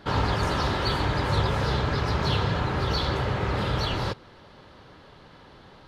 Berlin window atmo
Recorded from my open window with a NT1, location is Kreuzberg, Kottbusserbrücke.
There is a lot of birds, cars passing in the street, normal traffic.
atmo, berlin, birds, cars, outside, traffic